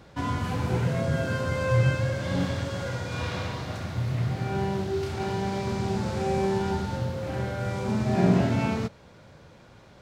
date: 2010, 03th Jun.
time: 10:00 AM
place: Conservatorio "L.Canepa" (Sassari, Italy)
description: Soundscape recorded during "Terra Fertile" electroacoustic italian festival at conservatory. Some people play different compositions creating a strange atmosphere.
flute, city, sardinian-dialect, piano, conservatorio, cello, urban, sassari